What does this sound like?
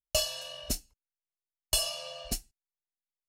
DM 76 HIHAT OPEN PATTERN 1
onedrop, roots